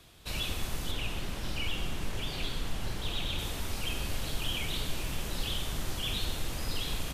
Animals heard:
Red-eyed Vireo